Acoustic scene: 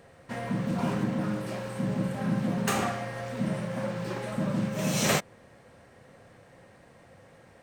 cafe